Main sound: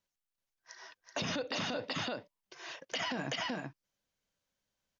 cough